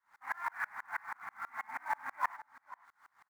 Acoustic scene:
cafe